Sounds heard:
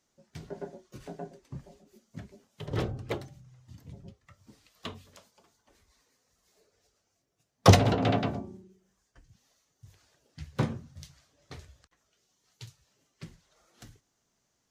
door open close, footsteps